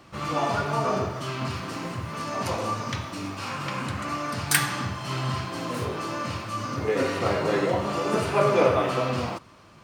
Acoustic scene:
crowded indoor